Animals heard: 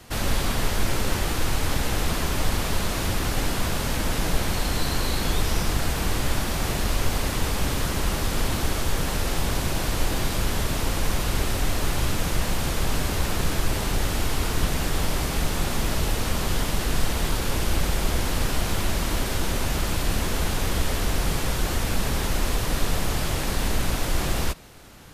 Black-throated Green Warbler